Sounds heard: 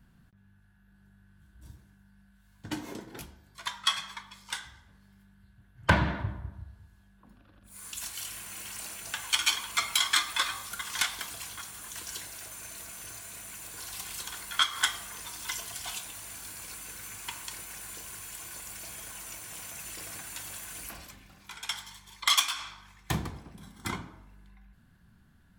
cutlery dishes, running water, wardrobe drawer open close